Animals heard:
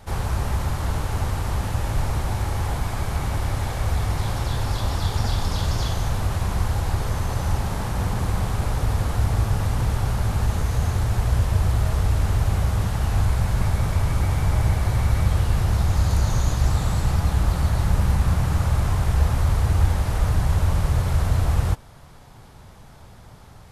Ovenbird